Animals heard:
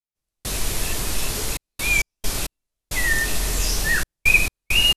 Yellow-backed Oriole